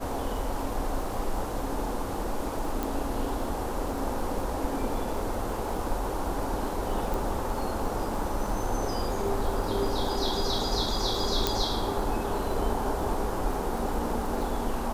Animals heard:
Black-throated Green Warbler, Hermit Thrush, Ovenbird, Red-eyed Vireo